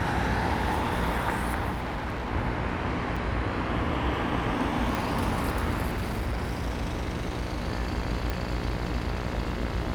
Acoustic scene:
street